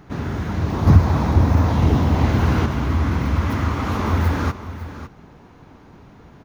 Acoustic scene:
street